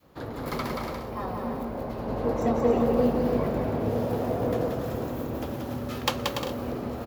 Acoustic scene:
bus